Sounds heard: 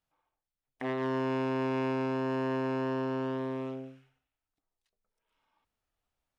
wind instrument and woodwind instrument, musical instrument, music